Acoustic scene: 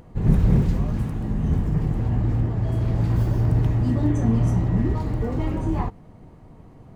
bus